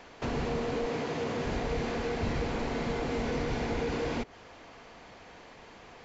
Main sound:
fan